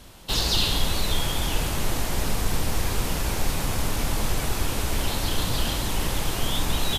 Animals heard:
Mourning Warbler, Ovenbird, Veery